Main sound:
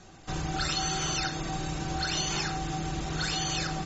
slide rail